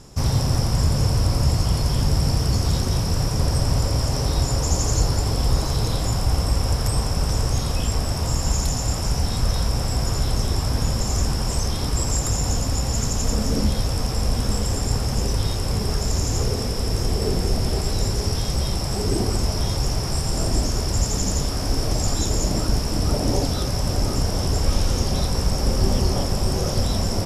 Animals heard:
American Crow, Black-capped Chickadee